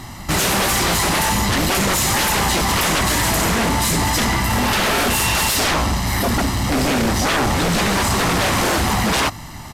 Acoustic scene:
restaurant